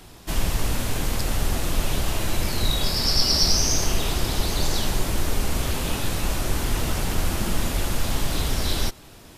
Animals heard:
Black-throated Blue Warbler, Chestnut-sided Warbler, Ovenbird, Red-eyed Vireo